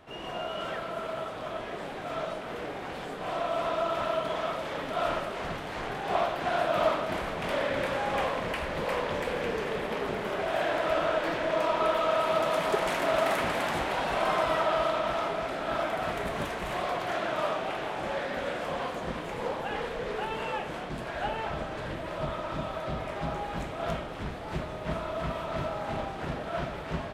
Football Crowd - Chanting Pochettino - Southampton Vs Hull at Saint Mary's Stadium
Recorded at Southampton FC Saint Mary's stadium. Southampton VS Hull. Crowd chanting for Pochettino (Manager).